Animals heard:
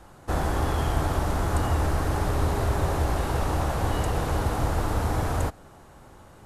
Blue Jay